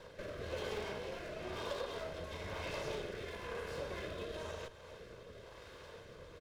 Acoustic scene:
crowded indoor